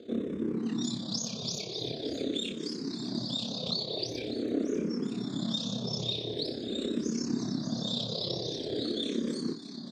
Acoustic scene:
park